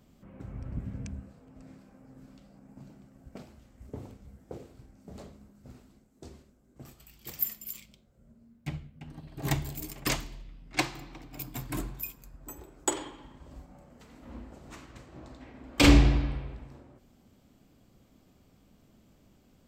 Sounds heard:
door open close, footsteps, keychain